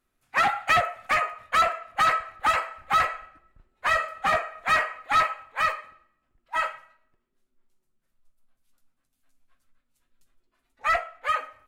Sound of a Cocker-Spaniel Dog barking. Recorded using a Zoom H4N
bark, barking, breed, cocker-spaniel, pet